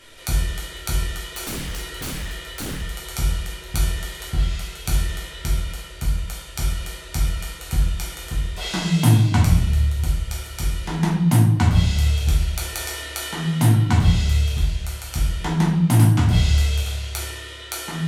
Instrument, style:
drum kit, jazz